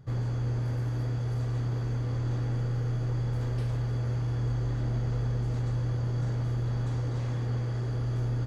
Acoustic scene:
elevator